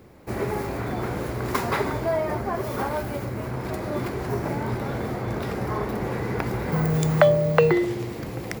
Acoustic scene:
crowded indoor